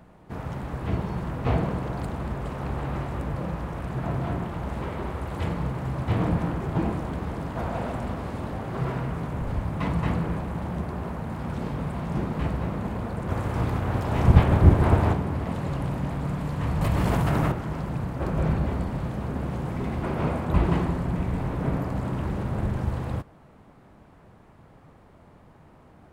water under Leningradskiy bridge right-side 1
Water steam under Leningradsky bridge on the rigth river-side near bridge substructure.
Recorded 2012-10-13.
Russia, cars, river, rumble, water-stream